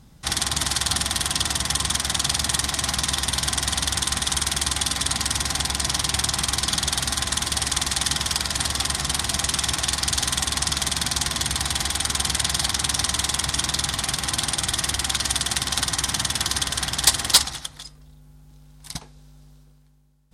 Projector sound 2
This is the audio recording of an 8mm super8 projector which includes start up and switch off.
film, projector, reel